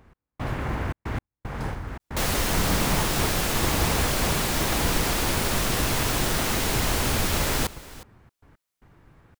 Door Open to Traffic
door, open, traffic